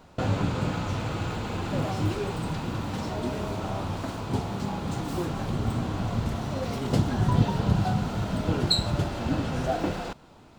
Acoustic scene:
subway